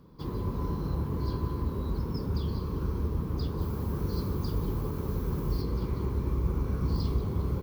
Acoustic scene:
park